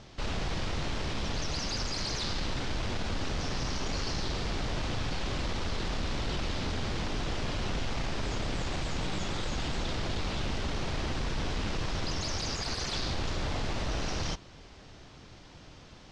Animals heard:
Black-and-white Warbler, Chestnut-sided Warbler